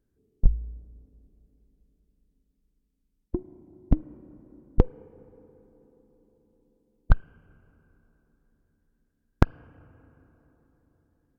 The Doepfer A-108 VCF8 is pinged via a short gate form the Korg SQ-1.
I used the BP output and added spring reverb.
Recorded using a Zoom H5 and processed using ocenaudio.